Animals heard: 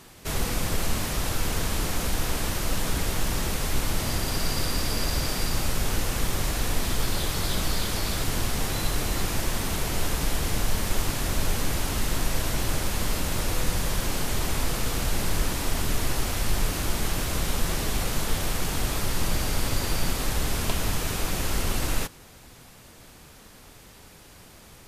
Black-throated Green Warbler, Dark-eyed Junco, Northern Flicker, Ovenbird